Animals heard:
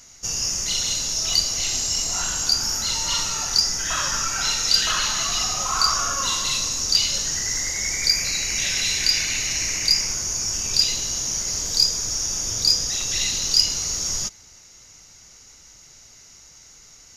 Black-faced Antthrush, Buff-breasted Wren, Cobalt-winged Parakeet, Mealy Parrot, Plumbeous Antbird